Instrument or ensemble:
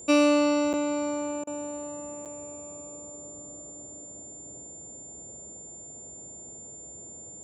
harpsichord